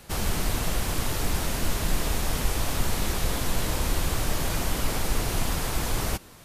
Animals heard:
Hermit Thrush